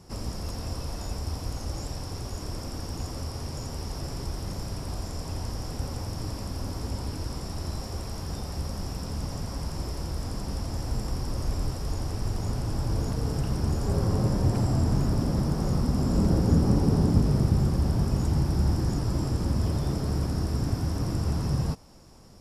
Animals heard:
Cedar Waxwing